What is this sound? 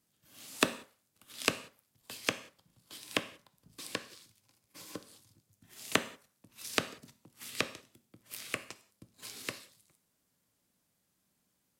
Apple slicing
Slicing an Apple on a cutting Board. Please write in the comments where you used this sound. Thanks!
apples, blade, board, cook, cooking, cut, cutlery, cutting, eat, food, fruit, kitchen, knife, point, salad, slice, slices, slicing, vegetable, vegetables, work